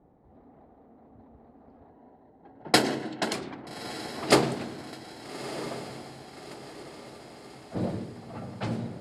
Scrapyard in the yard. Garbage removal using special truck. Worker operate the mechanical arm.
AB-stereo.
Date recorded 2012-09-24